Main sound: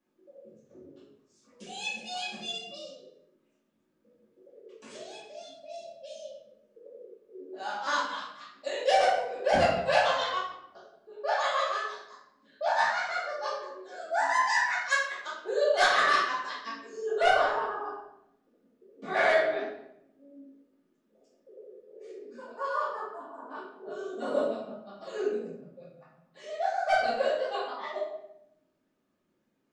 laughter